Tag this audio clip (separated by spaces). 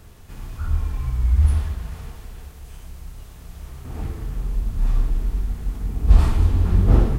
rattle squeal